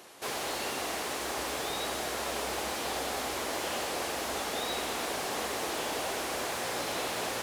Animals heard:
Eastern Wood-Pewee